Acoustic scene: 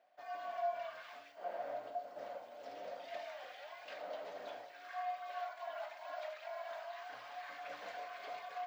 kitchen